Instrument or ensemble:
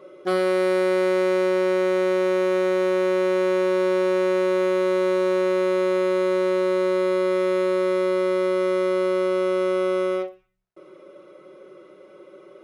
tenor saxophone